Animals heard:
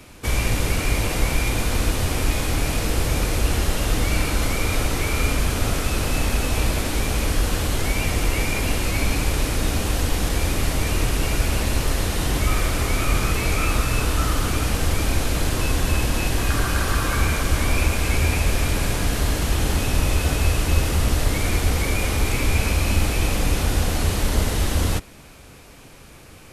American Crow, Tufted Titmouse, Yellow-bellied Sapsucker